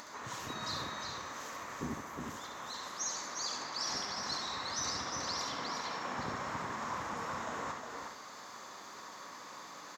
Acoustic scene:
residential area